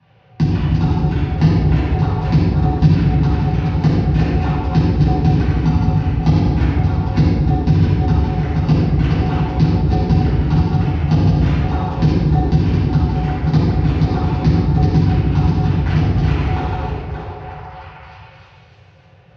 Savanna stomp groove
Based on the drum samples from GHANA drums this loop is suitable for hiphop and RnB beats. 32 bars long, almost 1:30 in length. The drums used beside the above mentioned is a clap created with the Stompbud VSTI, and a kick made with the Korg M1 VSTI.
Here is the track from which I derived this loop:
groove, culture, swing, loop, drums, ethnic, acoustic, africa, hiphop, clap, music, drum